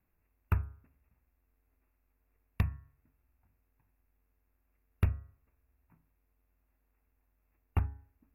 kicking a ball
ball, kicking